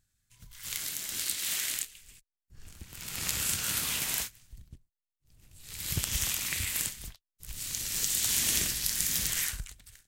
Ice Jel Pillow Smashing
frozen, ice